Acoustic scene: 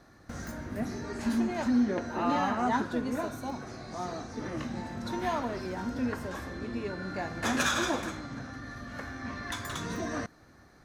restaurant